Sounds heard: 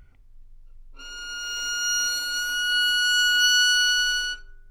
bowed string instrument, musical instrument, music